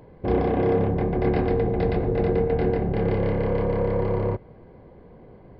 hinge slow motion
a recording of my squeaky studio door, time-stretched.
Elation KM201-> TC SK48-> dsp.
squeaky, dsp, low, time-stretching, hinges, squeak, time-stretched, slow, hinge, slow-motion, motion